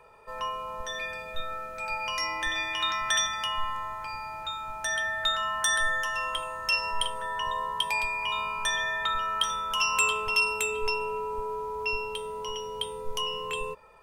Melodic wind chimes; faint wind noise in the background.
chimes, windchimes